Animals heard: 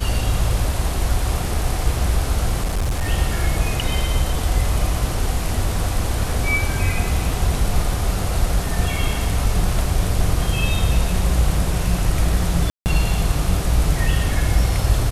Wood Thrush